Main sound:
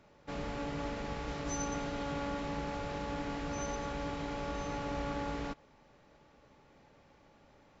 fan